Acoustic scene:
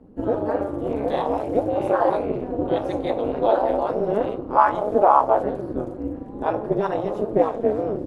cafe